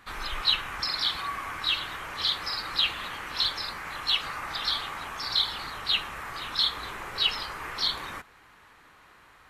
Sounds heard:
bird vocalization and bird call and bird song, bird, wild animals, animal